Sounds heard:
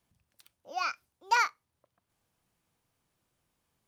speech, human voice